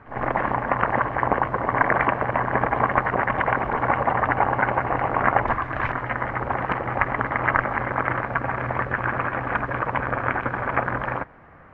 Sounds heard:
boiling, liquid